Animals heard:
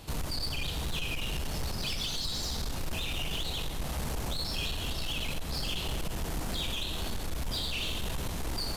Chimney Swift, Red-eyed Vireo